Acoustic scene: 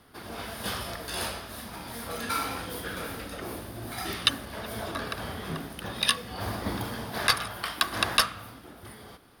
restaurant